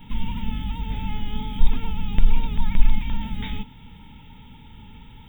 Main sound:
mosquito